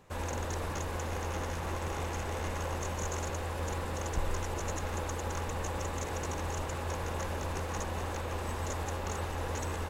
Laptop hard drive noise, dell N5040
Recorded using the internal microphone of a dell n-5040, I managed to capture the sounds of the hard drive noise this machine makes, as well as some fan noise.
5400-rpm, dell, drive, fan, hard, hum, humming, internal, laptop, machine, motor, noise, storage